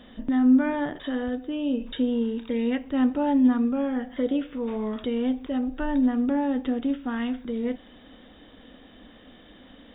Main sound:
mosquito